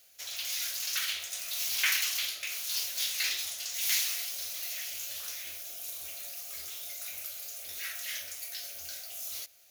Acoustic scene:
restroom